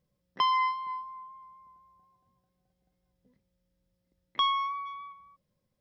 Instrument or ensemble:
electric guitar